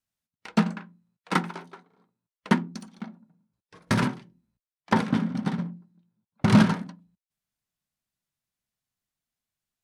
Bucket of Junk Drop In
Dropping different items into a 5-gallon plastic bucket. Recorded in treated room with Shure SM78.
junk, bucket, clattering